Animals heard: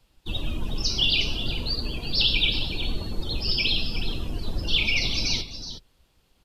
Eastern Wood pewee, Ovenbird, Red-eyed Vireo